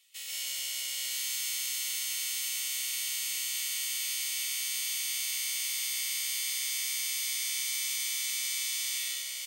Sound created from using the rings of Saturn as a spectral source to a series of filters.
The Saturn spectrogram was directly translated into sound by dividing it to three color planes, which each consisted of a filter unit of 340 resonant filters. The x-axis of the spectrogram indicated frequency, while the light intensity indicated amplitude.
The resonant filter units were driven with ludicrously high resonance value of one million for accurate reproduction. A spectrogram created from the sound resembles the original at very high confidence.
This is how Saturn rings would sound if they were directly translated into sound as a spectrogram. The stereo image consists of 340 steps, where each filter unit provides it's frequency. It's expected that it's tilted left when listening, because major part of the high frequencies are inaudible for casual listener.